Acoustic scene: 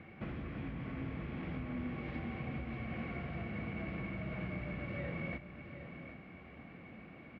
subway